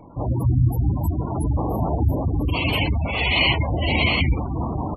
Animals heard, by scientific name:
Yoyetta celis